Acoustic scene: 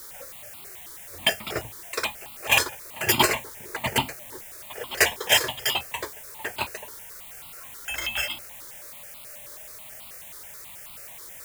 kitchen